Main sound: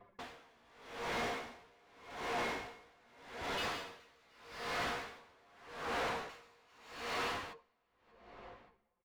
fan